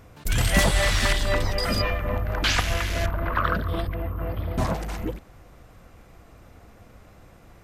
Simple Mutate (Monster)
Sound used for the morphing of a monster.
Effect, Monster, Sound, UFO